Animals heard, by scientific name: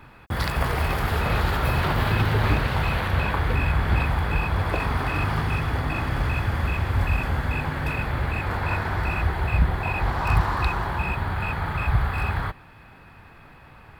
Oecanthus fultoni